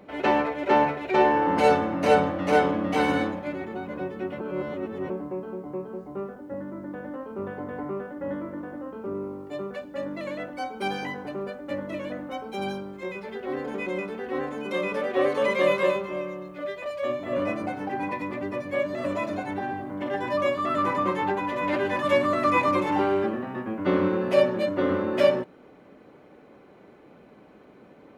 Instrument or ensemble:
accompanied violin